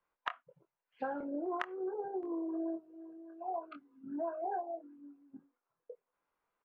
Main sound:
sigh